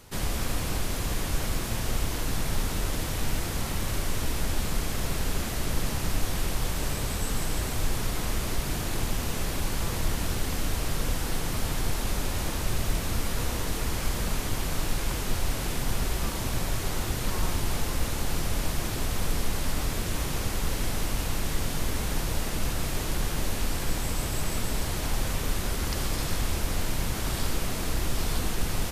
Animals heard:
Golden-crowned Kinglet